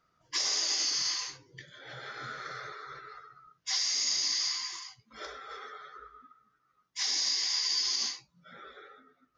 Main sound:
sigh